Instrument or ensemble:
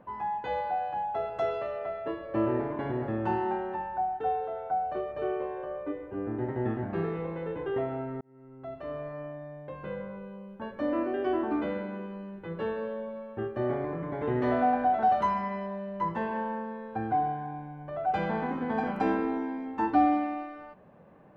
solo piano